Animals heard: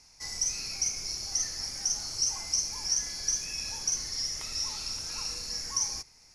Black-tailed Trogon, Gray-fronted Dove, Hauxwell's Thrush, Little Tinamou, Red-bellied Macaw, Spot-winged Antshrike, unidentified bird